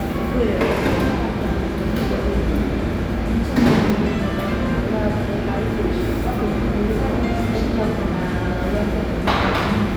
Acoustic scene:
cafe